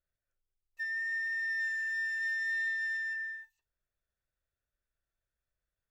Piccolo - A6 - bad-dynamics
Part of the Good-sounds dataset of monophonic instrumental sounds.
instrument::piccolo
note::A
octave::6
midi note::81
good-sounds-id::8553
Intentionally played as an example of bad-dynamics
A6, good-sounds, multisample, neumann-U87, piccolo